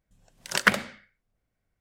Plastic Window Handle Unlock, very satisfying "chunk" sound. (IMO the best I recorded that day)